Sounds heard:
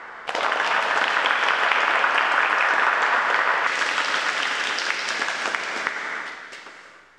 applause, crowd, human group actions